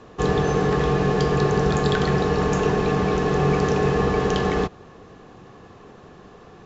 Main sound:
pump